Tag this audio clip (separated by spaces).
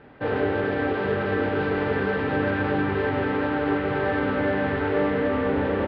ambience dark pad drone atmosphere sfx epic fx space soundscape melancholic science-fiction ambient deep cosmos sci-fi